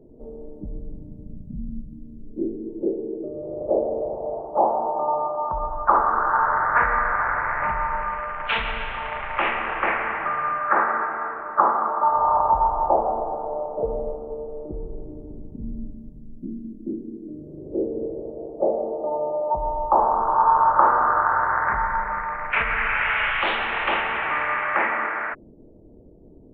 Indian Chant
FX, Universe, confused, Efx, discovery, Sound, aggressive, chaotic, Soundtrack, bright, Strange, dark, Transformational, calm